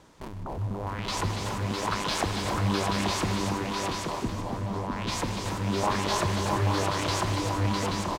some industrial sounding loops created in samplitude, messing around with the filter cut-off to get some nice effects. Fours bars in length recorded at 120bpm
noise, loop, artificial, harsh, 120bpm, filter, industrial